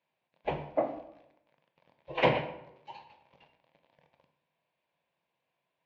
Door opens and close
A sound effect of a door opening and closing
Door-close, Door, Door-open